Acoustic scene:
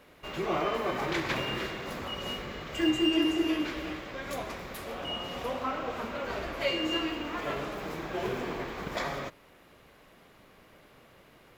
subway station